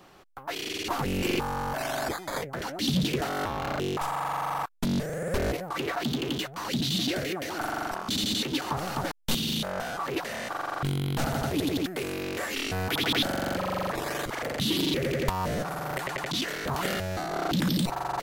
A nother hardcore loop.
If i had to give it a girls name i would pick,
.... Lacy
breakcore, dancefloor, devastation, skinny